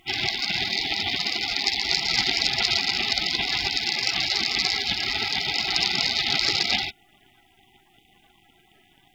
Short, three-field example of stochastic generation of clouds of sound using only sinusoids. Done with blue (of Steven Yi) as an environment for Csound, and pmask (a replacement for cmask done in Python) from inside blue.
pmask, blue, csound, sinusoid, granular, stochastic